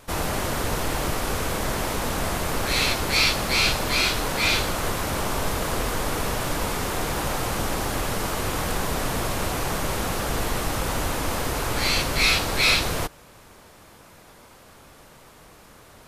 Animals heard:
Steller's Jay